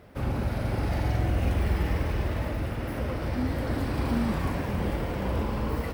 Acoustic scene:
street